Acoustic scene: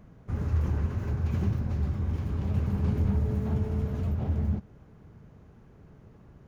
bus